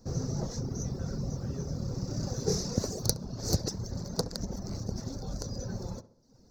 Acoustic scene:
bus